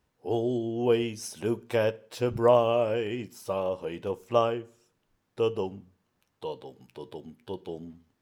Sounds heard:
male singing, singing, human voice